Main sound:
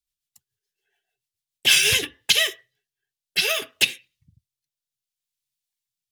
cough